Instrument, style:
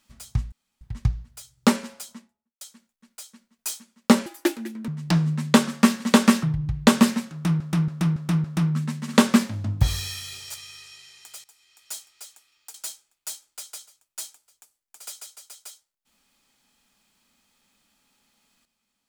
drum kit, hiphop